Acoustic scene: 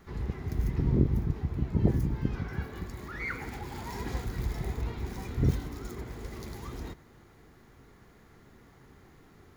residential area